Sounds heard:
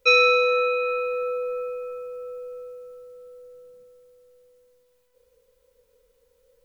glass